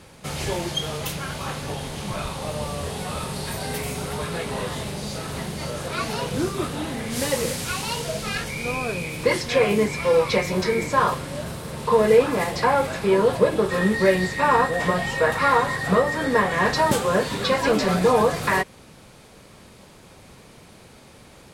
Train Interior Atmosphere
Recorded With Zoom H4N part of a journey by train between Clapham Junction and Earlsfield in London. Atmospheric interior sound including train doors opening and closing and the sound of other trains passing nearby.